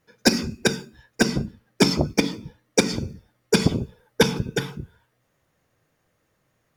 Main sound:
cough